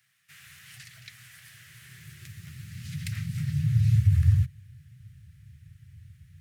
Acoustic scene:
car